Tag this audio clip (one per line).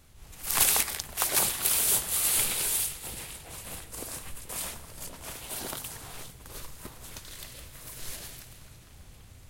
nature
field-recording
steps